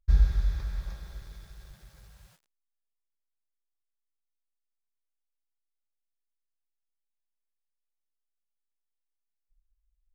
Kick Of God Bed 012
drum, god, home, kick, kit, pack, record, trash